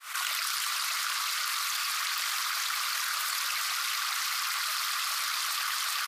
Waterfall Loop
Loopable recording of fast flowing water like waterfall. SOUNDS MUCH BETTER WHEN DOWNLOADED. Recorded with a 5th-gen iPod touch. Edited with Audacity. 0 licence
creek, field-recording, flow, geotagged, loop, purist, river, run, seamless, stream, water, waterfall